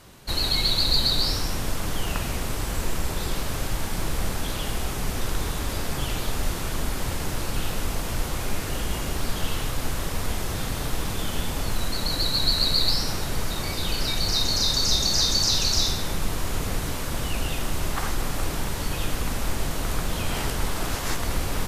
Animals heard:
Black-capped Chickadee, Black-throated Blue Warbler, Ovenbird, Red-eyed Vireo